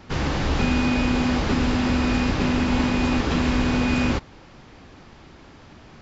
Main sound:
slide rail